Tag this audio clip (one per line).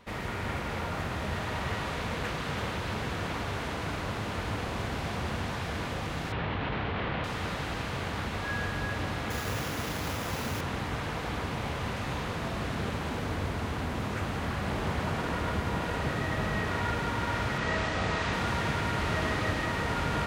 town
hinterhof
yard
soft
citysounds
fire
fireservices
stadtgeraeusche
field
brigade
berliner
recording
feuerwehr
neighborhood
windig
wind
backyard